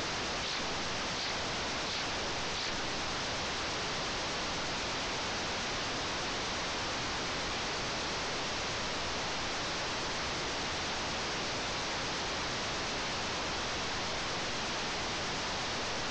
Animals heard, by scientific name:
Zeuneriana abbreviata